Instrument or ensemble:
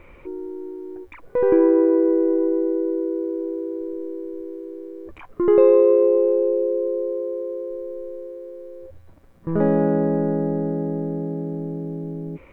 electric guitar